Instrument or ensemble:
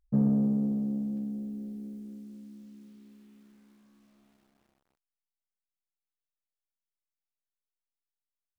timpani